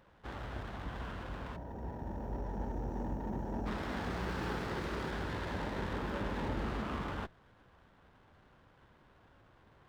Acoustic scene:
street